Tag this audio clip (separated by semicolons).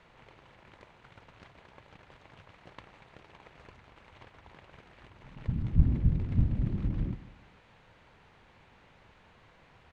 4060; Ambi; Ambiance; binaural; DPA; Florida; NAGRA-SD; reverb; sail; tent; thunder; valley